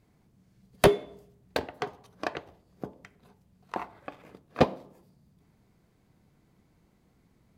Metal and Wood Movements
This is a wooden bank with metal parts on it that I moved around.